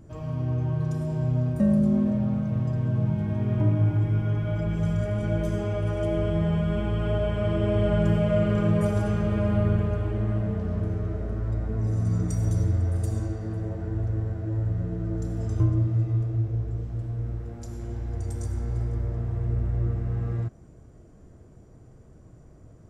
Cave temple - atmo orchestral drone thriller
thrill, ghost, drama, terror, sinister, creepy, phantom, suspense, Gothic, thriller, temple, drone, Cave, orchestral, haunted, background-sound, atmo